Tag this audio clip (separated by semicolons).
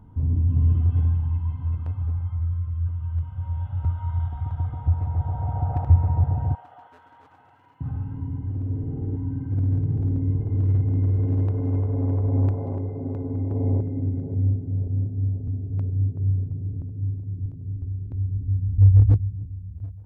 ambience; strange; ambient